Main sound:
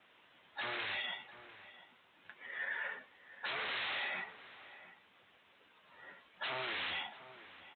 sigh